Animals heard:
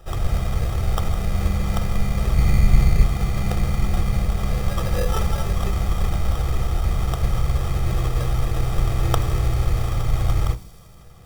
Hermit Thrush, Swainson's Thrush